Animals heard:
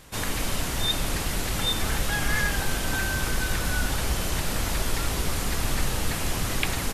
Pygmy Batis